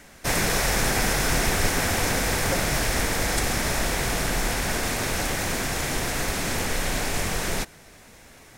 June 2018 shower, slowly ceasing
Summer rain slowly ceasing — as recorded from the window. Summertown, Oxford. June 2018
rain, window